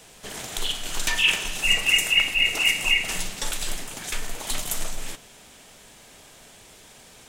20110423 courtyard.rain
birds (Nightingale, Cuckoo among other) singing at some distance, then rain falling inside a patio. Audiotechnica BP4025, Shure FP24 preamp, PCM M10 recorder
birds, drip, field-recording, nature, rain, south-spain, splash, spring